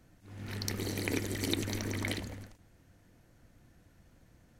SMC student drinking water from a fountain.